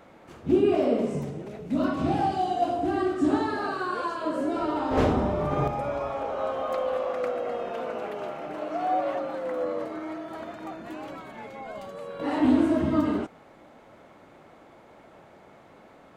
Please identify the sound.
Lucha Libre, Mexican Wrestling, Mission District, San Francisco